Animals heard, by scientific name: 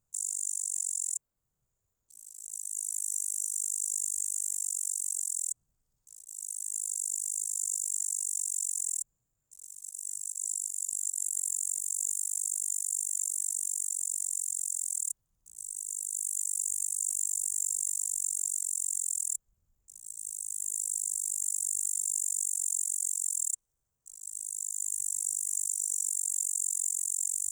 Tettigonia cantans